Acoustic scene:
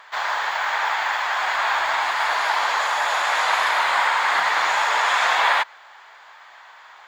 street